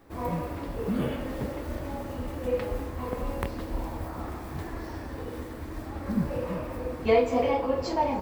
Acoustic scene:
subway station